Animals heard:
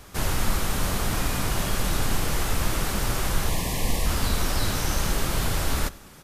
Black-throated Blue Warbler, Hermit Thrush